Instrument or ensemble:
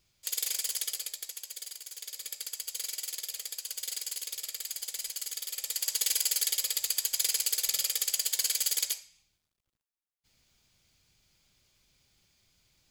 ratchet